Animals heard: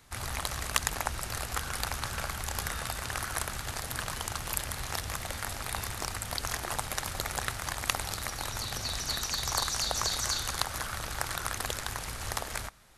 Ovenbird